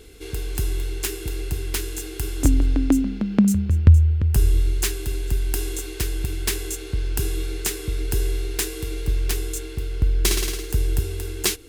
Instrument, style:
drum kit, latin